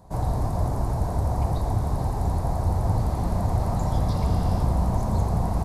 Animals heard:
Red-winged Blackbird, unidentified bird